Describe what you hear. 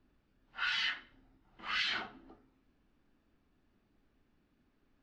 Metal on Metal sliding movement